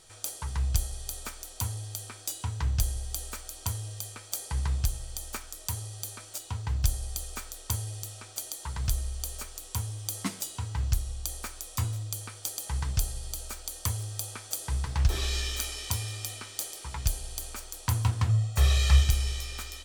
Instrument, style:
drum kit, latin